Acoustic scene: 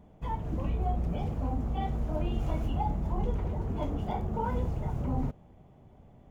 bus